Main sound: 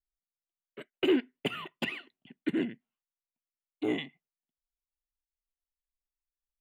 throat clearing